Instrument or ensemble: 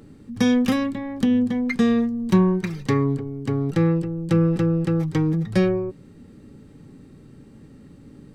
acoustic guitar